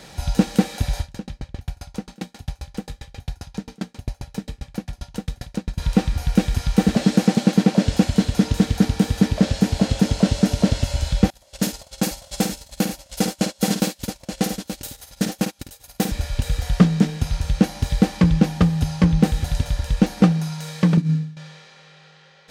Crazy Metal Drummer
A short drummer session.